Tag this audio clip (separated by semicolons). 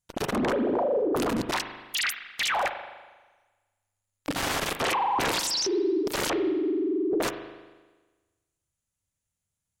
MC-202; Roland; error; glitchy; Analogue; 202